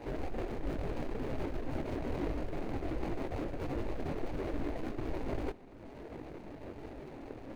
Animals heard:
Red-eyed Vireo